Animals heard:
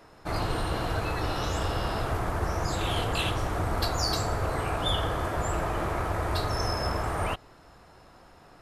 Gray Catbird, Red-winged Blackbird